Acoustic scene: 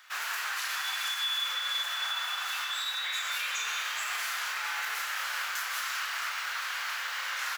subway station